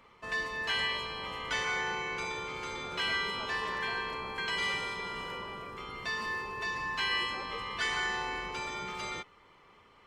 LS 34612 FR Carillon
Lunchtime ambience and close carillon.
I made this recording in a square of Nanterre city (suburb of Paris, France),at the beginning of lunchtime.
One can hear some office workers walking and talking, and in the background, sounds from the surrounding city. At 0’46’’, chimes from the bell-tower right in front of me start to ring. Nice to hear it, isn’t it ?
Recorded in September 2020 with an Olympus LS-3 (internal microphones, TRESMIC system on).
Fade in/out and high pass filter at 160Hz -6dB/oct applied in audacity.